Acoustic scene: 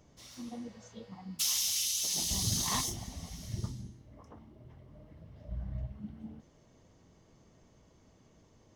bus